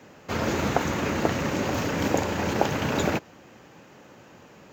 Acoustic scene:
street